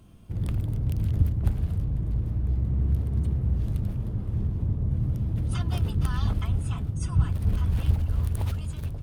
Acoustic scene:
car